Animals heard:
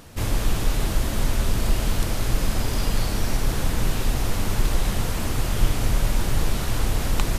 Black-throated Green Warbler, Red-eyed Vireo